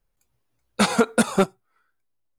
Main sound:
cough